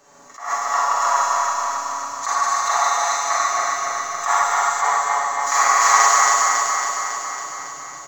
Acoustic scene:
kitchen